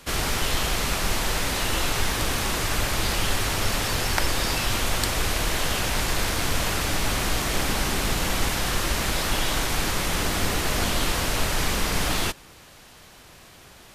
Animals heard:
Red-eyed Vireo